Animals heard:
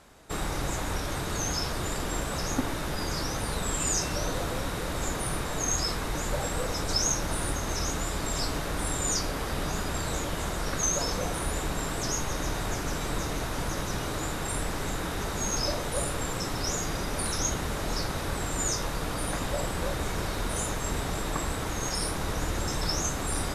Steely-vented Hummingbird